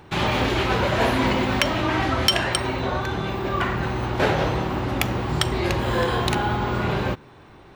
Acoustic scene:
restaurant